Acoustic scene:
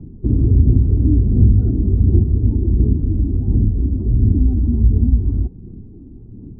car